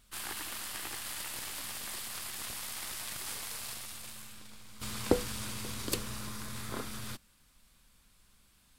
Cracking open a can of Diet Coke, pouring into a glass and chugging it down.
Recorded with a TASCAM DR-40